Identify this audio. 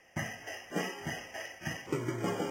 Audio from a video of a friends kid on real drums- basic beat with roll.
loop, lofi, dither, drum